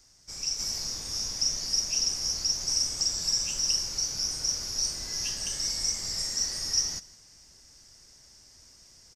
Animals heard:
Black-faced Antthrush, Long-billed Woodcreeper